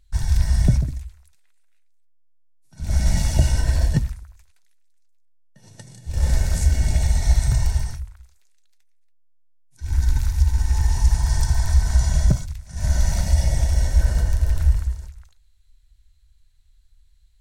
Moving the grave stone.With stone sand(5lrs,mltprcssng)
The sound of a gravestone slab being dragged. Various movement variations. Subsound with chipped small stones and sand. Enjoy it. If it does not bother you, share links to your work where this sound was used.